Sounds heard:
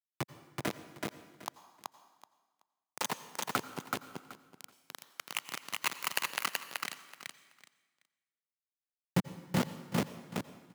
footsteps, keychain, window open close